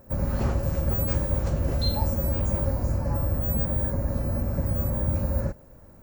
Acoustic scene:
bus